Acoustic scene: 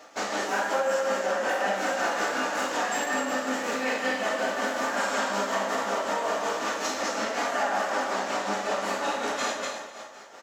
subway station